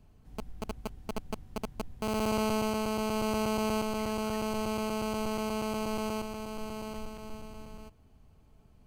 Recording of cell phone interference in speaker.
fx, noise